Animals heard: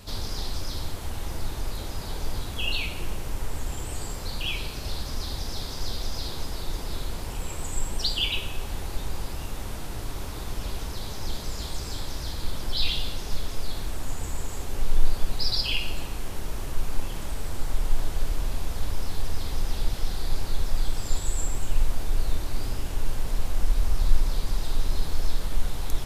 Bay-breasted Warbler, Black-throated Blue Warbler, Blue-headed Vireo, Eastern Wood pewee, Ovenbird